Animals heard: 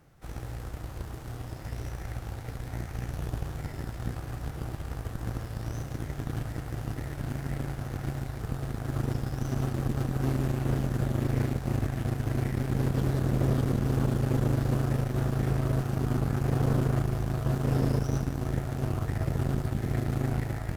American Crow, Eastern Wood-Pewee